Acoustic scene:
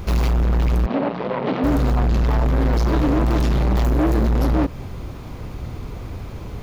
crowded indoor